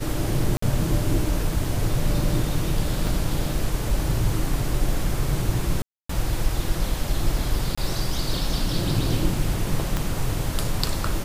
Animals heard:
Northern Waterthrush, Ovenbird, Unknown